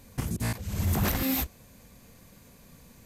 robotic transform 5
Robotic transforming sfx for motion, tranformation scenes in your logo video or movie.
construct, futuristic, granular, sound, transformation, transformer